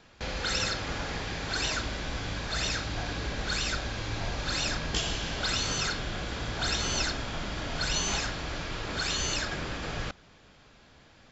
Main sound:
slide rail